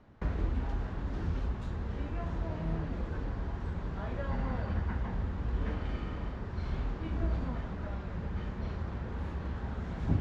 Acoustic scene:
subway